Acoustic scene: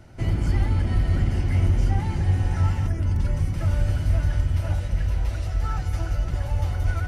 car